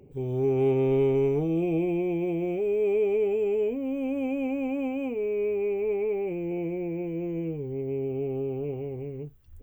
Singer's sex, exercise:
male, arpeggios